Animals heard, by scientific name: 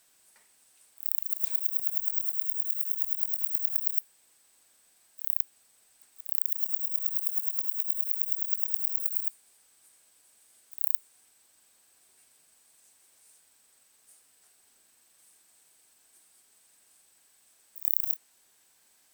Parnassiana chelmos